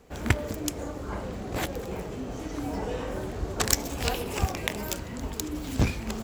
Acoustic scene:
crowded indoor